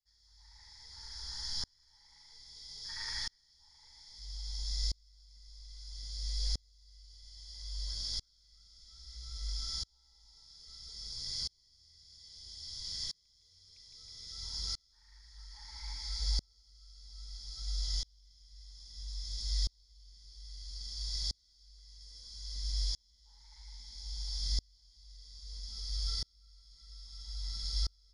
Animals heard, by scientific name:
Boana albopunctata